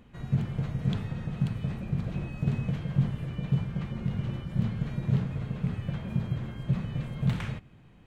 Musicians playing a traditional Scot tune with drums bagpipes, etc at The Mound, Edinburgh. Soundman OKM > Sony MD > iRiver H120
summer, street-musicians, field-recording, ambiance